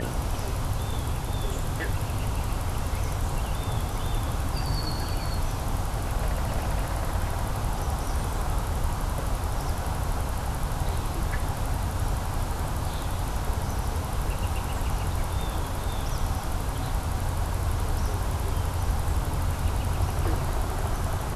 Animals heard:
American Robin, Blue Jay, Eastern Kingbird, Gray Catbird, Red-winged Blackbird